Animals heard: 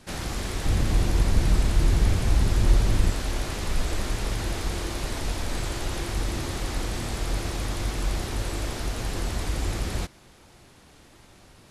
unidentified bird